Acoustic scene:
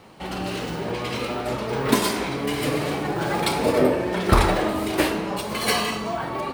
crowded indoor